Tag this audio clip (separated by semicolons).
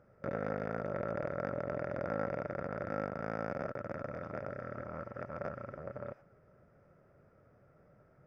Evil; Ghost